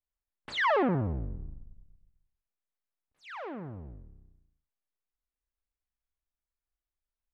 Various lazer sounds
Lazer sounds for music project, hopefully useful.